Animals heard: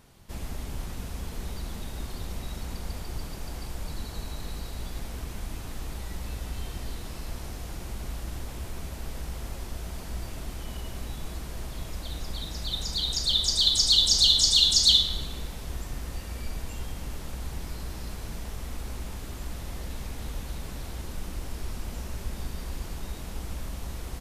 Black-throated Blue Warbler, Black-throated Green Warbler, Hermit Thrush, Ovenbird, Winter Wren